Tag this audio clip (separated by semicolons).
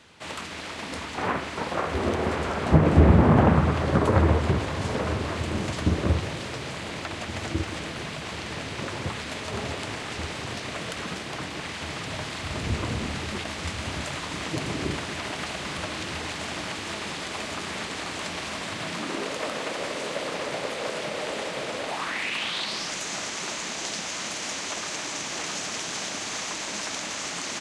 thunderstorm; field-recording; rain; soundeffect; thunder